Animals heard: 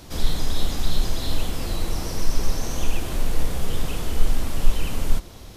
Black-throated Blue Warbler, Ovenbird, Red-eyed Vireo